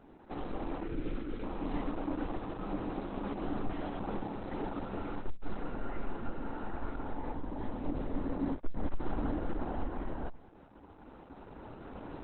lbg-wat-jubilee
Inside a carriage on the Jubilee Line (London Underground: "The Tube"). A short journey from London Bridge to Waterloo, with a stop (around 1:30) at Southwark station.
engine, onboard, underground, tube, london, transport, rail, motor, railway, field-recording, journey, carriage, train, electric, doors, conversation, jubilee, travel